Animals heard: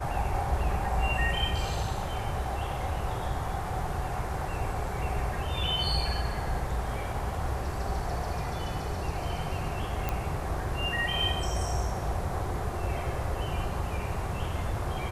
American Robin, Swamp Sparrow, Wood Thrush